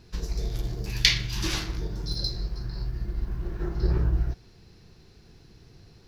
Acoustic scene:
elevator